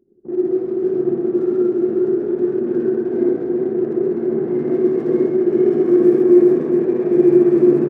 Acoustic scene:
subway